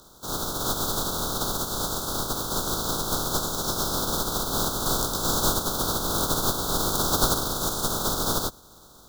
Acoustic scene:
park